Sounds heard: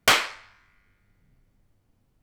clapping, hands